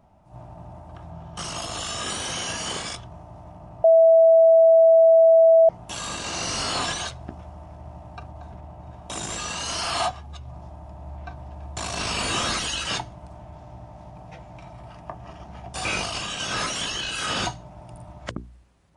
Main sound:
power saw